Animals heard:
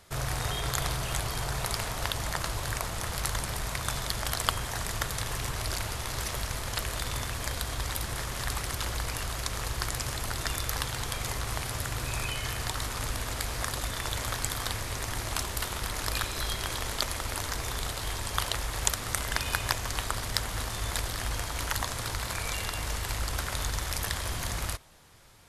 Black-capped Chickadee, Wood Thrush